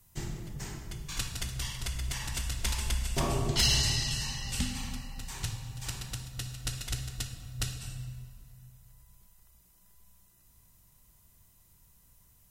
percosis Mixdown
percussion on various drums from around the world
groovy, improvised, percs, percussion, percussive